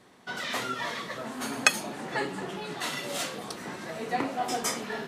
Nice Restaurant In Wurzberg
environment sound while lunch at a restaurant in Wurzburg, Germany
restaurant, Wurzburg